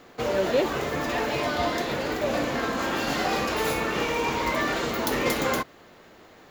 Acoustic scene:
crowded indoor